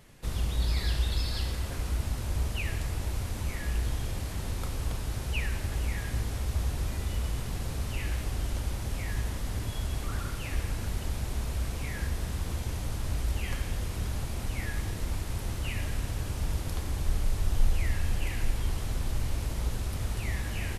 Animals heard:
Common Yellowthroat, Red-bellied Woodpecker, Veery